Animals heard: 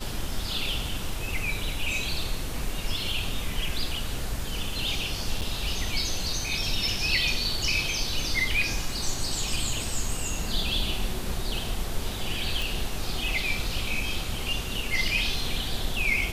American Robin, Black-and-white Warbler, Indigo Bunting, Red-eyed Vireo